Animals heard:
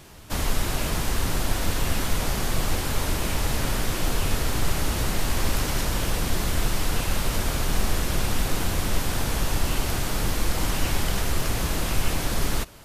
Red-eyed Vireo